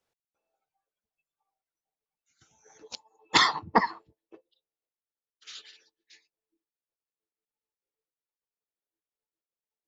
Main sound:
cough